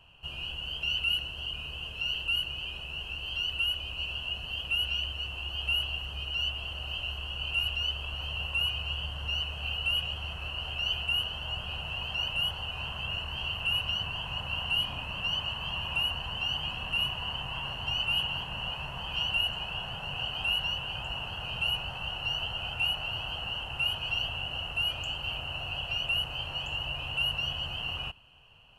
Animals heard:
Northern Cardinal